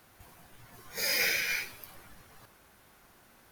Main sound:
sniff